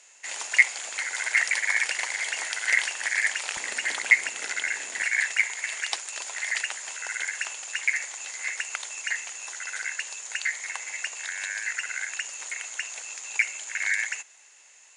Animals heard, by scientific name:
Leptodactylus podicipinus, Pithecopus azureus